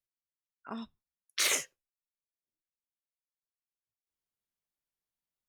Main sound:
sneeze